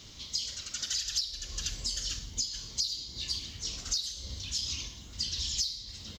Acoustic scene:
park